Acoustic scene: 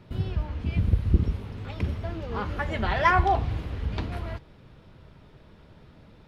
residential area